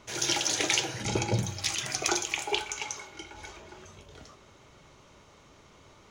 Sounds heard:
running water